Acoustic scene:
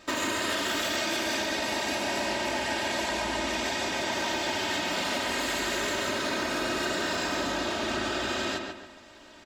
street